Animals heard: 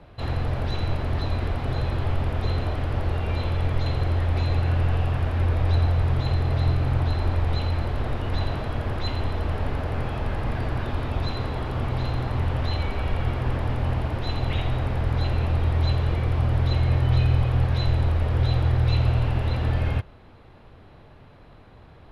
American Robin